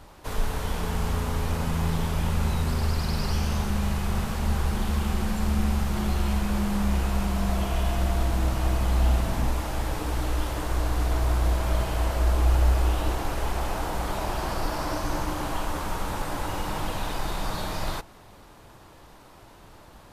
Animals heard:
Black-throated Blue Warbler, Ovenbird, Red-breasted Nuthatch, Red-eyed Vireo